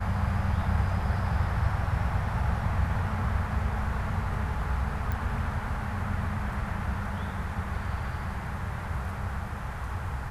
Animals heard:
Eastern Towhee